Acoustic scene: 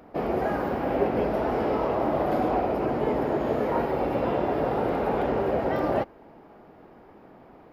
crowded indoor